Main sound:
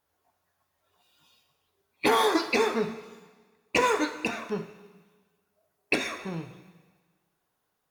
cough